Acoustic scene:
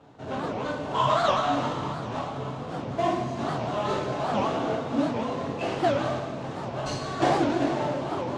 crowded indoor